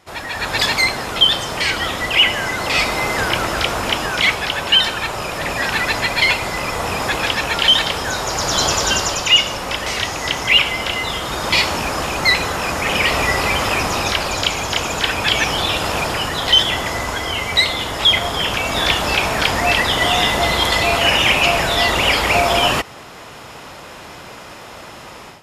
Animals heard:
Fork-tailed Drongo, Variable Sunbird